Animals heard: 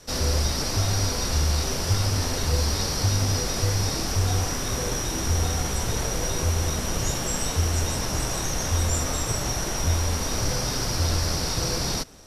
Andean Emerald